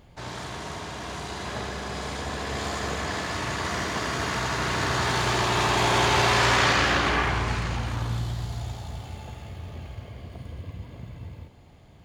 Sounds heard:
truck, motor vehicle (road), vehicle